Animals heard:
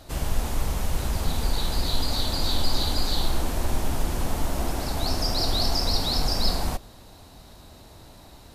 Common Yellowthroat, Ovenbird